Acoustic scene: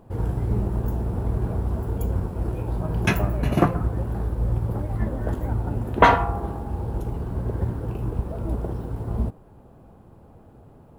residential area